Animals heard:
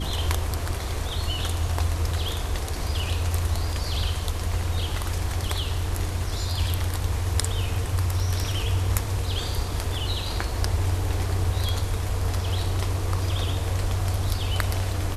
Eastern Wood-Pewee, Red-eyed Vireo